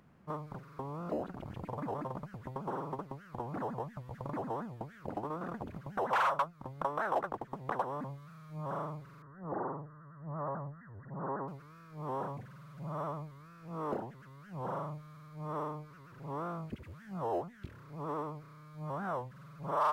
3-4 Drunk Lfo
Analog, DIY, Modular